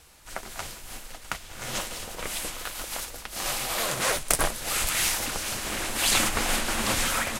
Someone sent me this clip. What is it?
20081130.jacket.off
getting dressed with a heavy-duty jacket: nylon rubbing, zipper and clip. Shure WL183, Fel preampm, Edirol R09 recorder
clothing, dressing, heavy-jacket, winter